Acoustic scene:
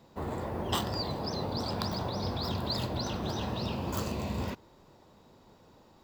street